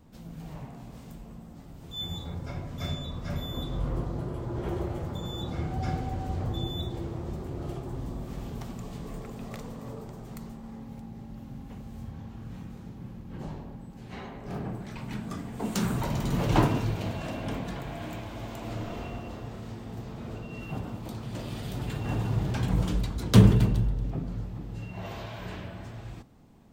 Elevator Noise - Attempt 2
Elevator ding and doors opening
closing, college, commercial-elevator, ding, door, doors, dorm-building, elevator, lift, machinery, opening